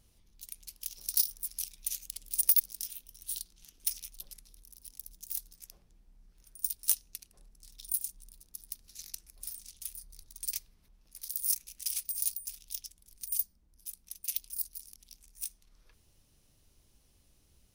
handling quarters
picking up and holding several quarters
change, currency, metallic, handling, pick-up, quarters, metal, coin, quarter, money, cash, coins